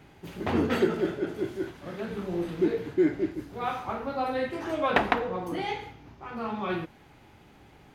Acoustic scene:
restaurant